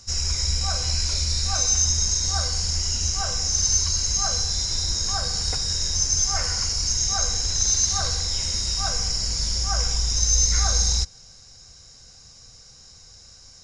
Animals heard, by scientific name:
Physalaemus cuvieri